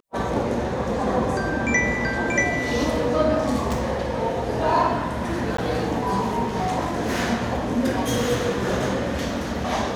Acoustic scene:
cafe